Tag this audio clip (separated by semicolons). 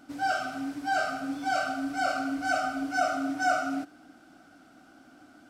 ape; asia; exotic; field-recording; gibbon; island; jungle; monkey; primates; rainforest; siamang; tropical; waterfall; zoo